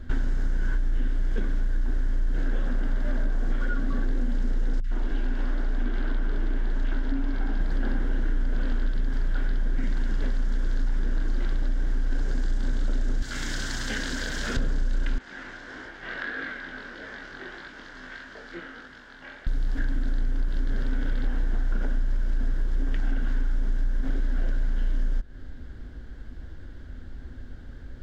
Old Radio Speech Background FF124
Background noise for an old radio broadcast speech
Background-noise, broadcast, radio